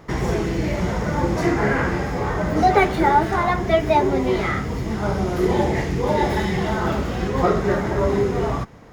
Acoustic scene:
crowded indoor